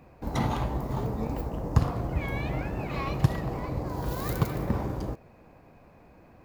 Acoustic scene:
park